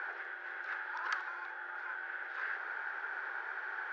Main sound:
mosquito